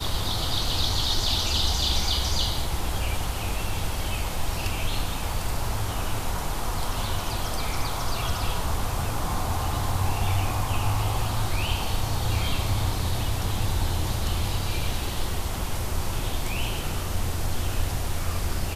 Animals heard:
American Robin, Great Crested Flycatcher, Ovenbird, Red-eyed Vireo